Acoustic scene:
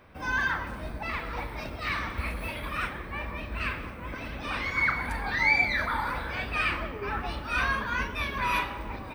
park